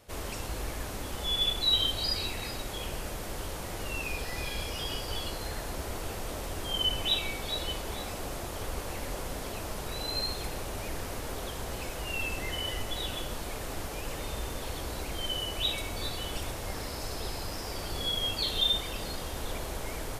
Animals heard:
Hermit Thrush, Orange-crowned Warbler